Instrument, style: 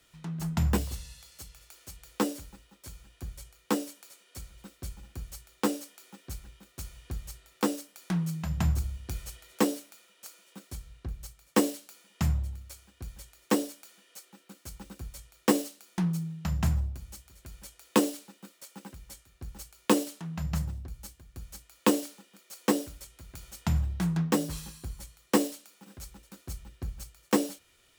drum kit, afrocuban